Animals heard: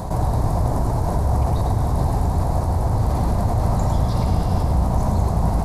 Red-winged Blackbird, unidentified bird